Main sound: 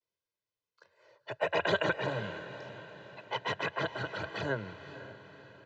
throat clearing